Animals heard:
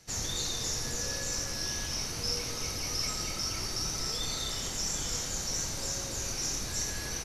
Little Tinamou, Piratic Flycatcher, Plain-winged Antshrike, Undulated Tinamou, White-winged Becard